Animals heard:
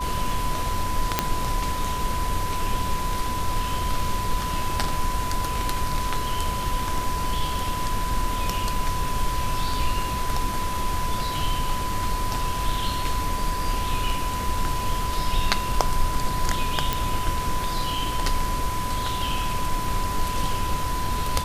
Red-eyed Vireo